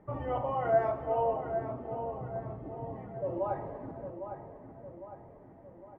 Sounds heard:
yell, shout, human voice